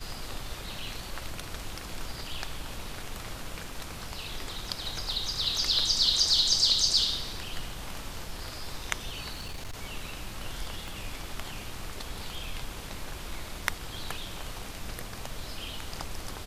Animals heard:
Black-throated Green Warbler, Eastern Wood pewee, Ovenbird, Red-eyed Vireo, Scarlet Tanager